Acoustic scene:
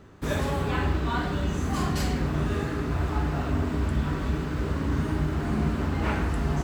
restaurant